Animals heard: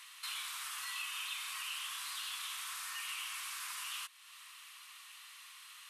Red-eyed Vireo, Wood Thrush